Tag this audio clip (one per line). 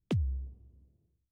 drum
kick
bass-drum
bassdrum